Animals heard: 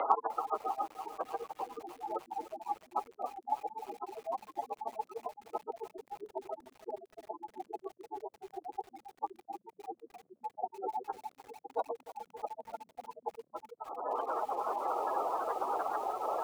Black-throated Green Warbler, Ovenbird, Unknown